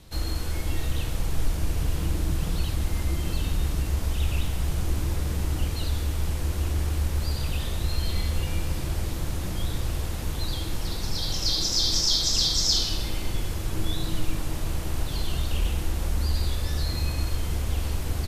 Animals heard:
Blue-headed Vireo, Eastern Wood pewee, Hermit Thrush, Ovenbird